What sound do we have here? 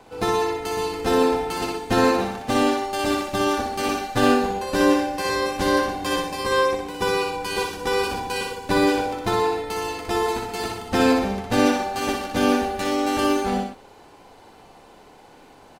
Positive tune
Positive guitar tune.
experimental, music, tune, guitar, atmospheric, acoustic